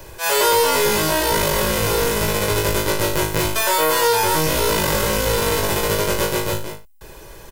Retro Melodic Tune 27 Sound
Heavy melodic tune.
Thank you for the effort.
old, sample, tune, effect, original, retro, heavy, cool, computer, game, school, sound, melody, melodic, 8bit